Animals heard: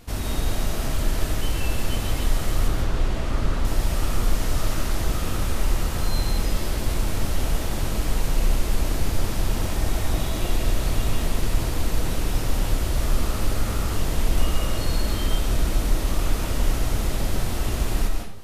American Crow, Black-throated Green Warbler, Hermit Thrush